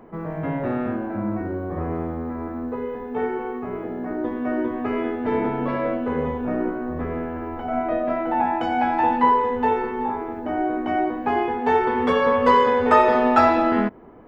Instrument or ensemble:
solo piano